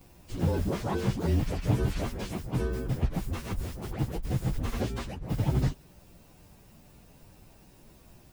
92bpm QLD-SKQQL Scratchin Like The Koala - 018
record-scratch, turntablism